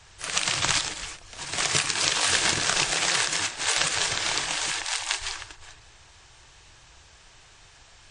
Crumpling of an empty pharmacy paper bag I made in an audio booth.
Recorded in Learning Audio Booth
It was recorded on a Yeti Mic
Picture was taken on my phone.